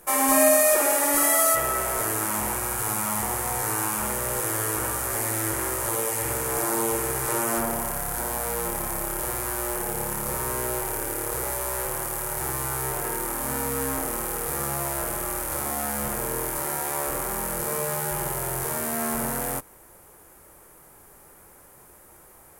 VCS3 Sound 7
Sounds made with the legendary VCS3 synthesizer in the Lindblad Studio at Gothenborg Academy of Music and Drama, 2011.11.06.
The sound has a 1960s science fiction character.